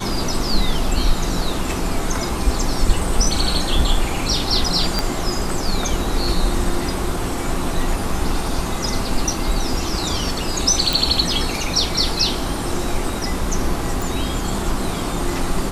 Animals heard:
House Wren, Rufous-collared Sparrow